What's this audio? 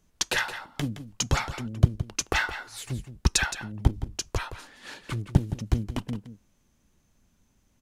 Beat umka 4b 120bpm
beat, beatbox, bfj2, dare-19, loop